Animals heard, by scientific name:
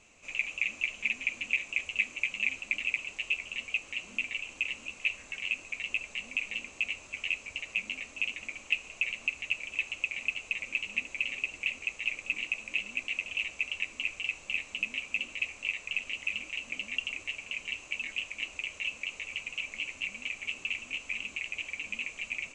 Boana bischoffi, Leptodactylus latrans